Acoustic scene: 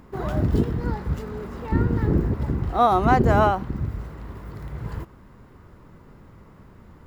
residential area